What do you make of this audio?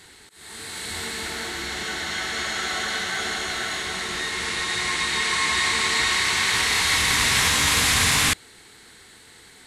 suspense short
A short build up of suspenseful sound ending at the loudest volume
suspense, cinema, movie